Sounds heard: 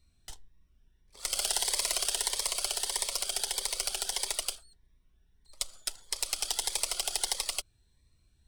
drill, power tool, tools